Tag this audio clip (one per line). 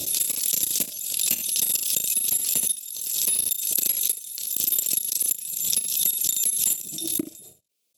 alarm
bell
keys